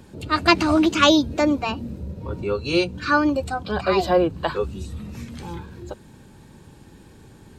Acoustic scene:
car